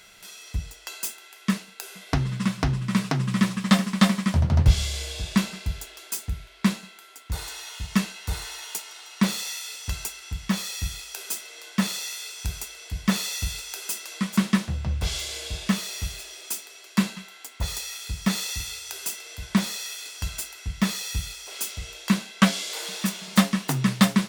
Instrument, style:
drum kit, rock